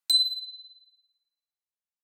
Small Bell #2
Small metal bell
Audient mic pre, Rode NTK, X Noise, low cut
Ping!
bell, chime, chiming, christmas, ding, dingalong, fairy, magic, metal, ping, ring, ringing, small, ting, tiny, tubular